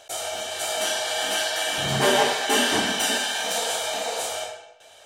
Stereo Drums Effect Room
Some of my drum recordings stereo mixed. test
cymbals, roomy, stereo